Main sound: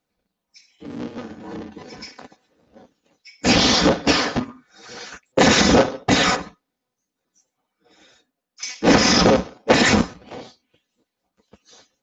cough